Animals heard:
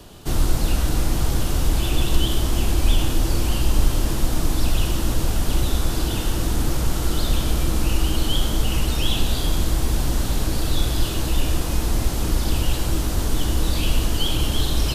American Robin, Ovenbird, Red-eyed Vireo